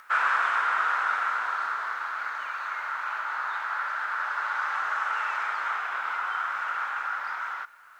ambience Vienna street Handelskai cars pass by people walk birds
Ambience recording on the street "Handelskai" in Vienna, Austria.
Recorded with the Fostex FR2-LE and the Rode NT-4.
ambience, ambient, atmo, atmosphere, austria, birds, cars, city, field-recording, handelskai, pass-by, people, sterreich, street, traffic, vienna, walk, wien